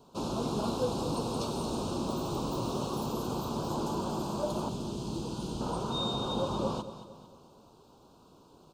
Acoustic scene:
street